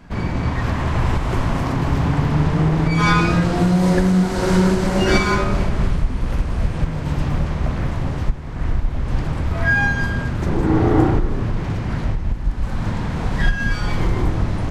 Moored Boat Metal Grinding, Groaning & Creaking
Recording of an dilapidated boat on an old mooring in the Thames, London, UK.
boat, creak, groan, iron, metal, metallic, mooring, river, scrape, steel, thames